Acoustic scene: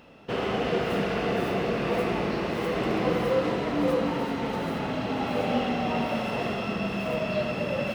subway station